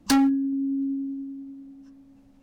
Kalimba note7
A single note from a thumb piano with a large wooden resonator.